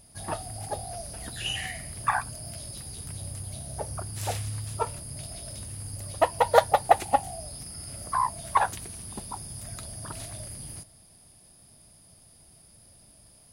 AMBRurl 9.30hrs ORTF Thailand Countryside Chickens Alex Boyesen
Recorded ambient sound in my garden in Thailand. See file name for time of day. Recorded by Alex Boyesen from Digital Mixes based in Chiang Mai production and post production audio services.